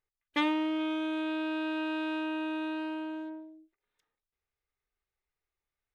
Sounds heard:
wind instrument and woodwind instrument, musical instrument, music